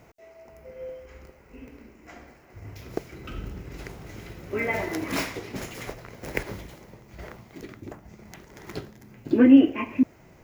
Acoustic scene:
elevator